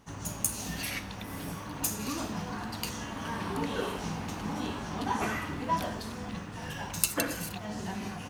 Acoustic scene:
restaurant